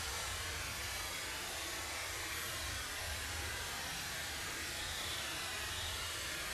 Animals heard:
Red-eyed Vireo